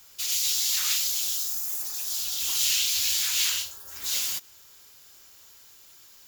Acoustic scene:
restroom